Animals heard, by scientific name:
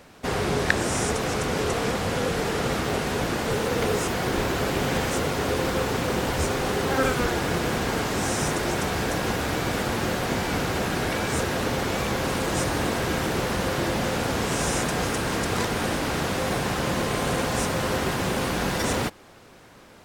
Yoyetta humphreyae